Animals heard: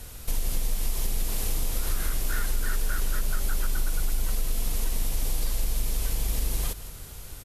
Erckel's Francolin